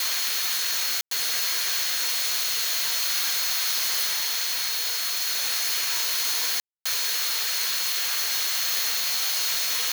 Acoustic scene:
restroom